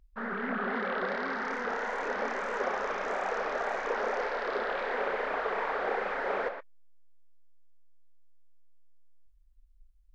tumultuous alien sounds
space-ships, alien, sf, outerspace